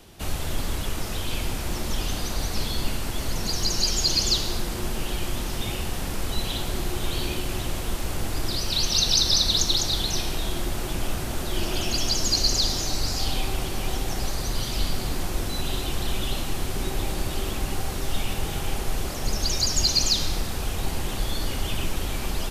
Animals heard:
Chestnut-sided Warbler, Red-eyed Vireo